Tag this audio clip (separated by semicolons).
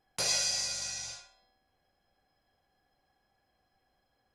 live; heavy; splash; drums; crash; hit; e; ride; rock; cymbal; funk; metal